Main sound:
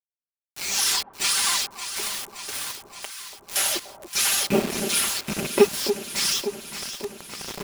sniff